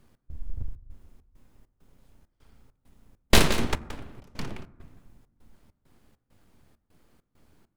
Single Thrown chair falls and hits the ground.